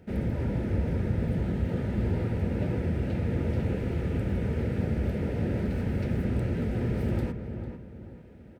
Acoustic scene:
subway